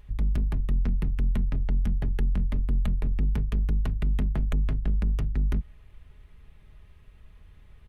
Square Bass #1
Square Bass in Serum
Dance, EDM, Electric